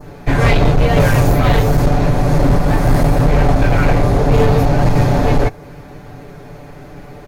Stereo binaural recording. Measured footsteps through the subway platform, board subway, short ride, get off subway.
ride, field-recording, platform, stereo, transit, subway, binaural